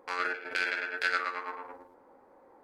Vargan NT loop 003
harp, jaw, khomus, vargan